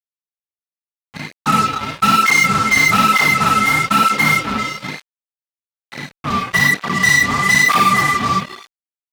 A sad piano song that can be used for various purposes. Created with a synthesizer.
Like it?
movie, cinematic, piano, outro, intro